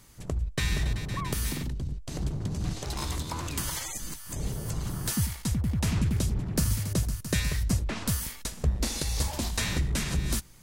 Drumloops and Noise Candy. For the Nose